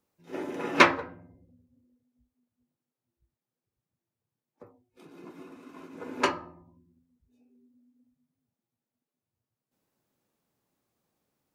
Various sounds from VERY old franklin wood burning stove